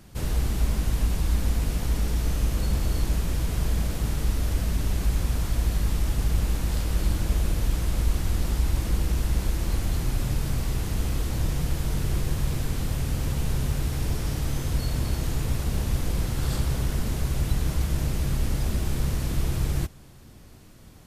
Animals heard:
Black-throated Green Warbler